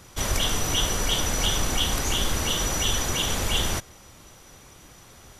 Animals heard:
Gray Apalis